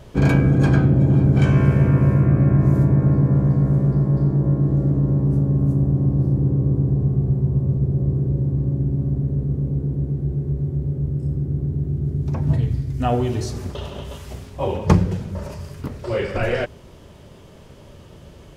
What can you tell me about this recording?
Rösler pianino strings effects
string, pianino, action